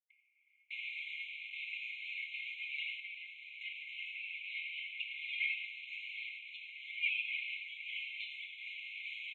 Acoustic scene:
crowded indoor